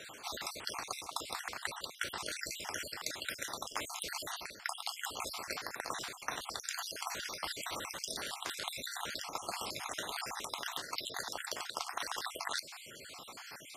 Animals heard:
Golden-crowned Kinglet, Yellow-rumped Warbler